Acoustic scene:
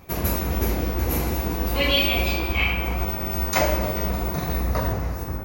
elevator